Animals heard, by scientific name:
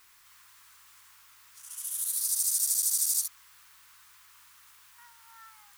Chorthippus biguttulus